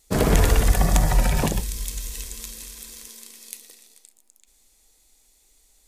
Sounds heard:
fire